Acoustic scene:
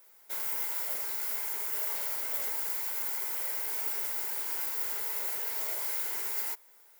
restroom